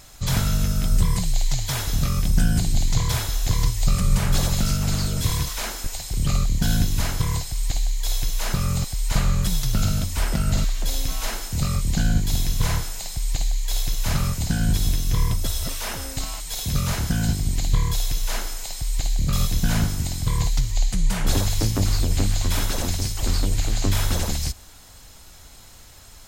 Hydrogen advanced drum software, Yamaha PSR463 and Audacity.